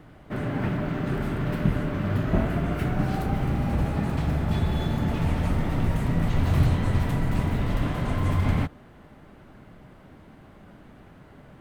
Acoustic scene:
bus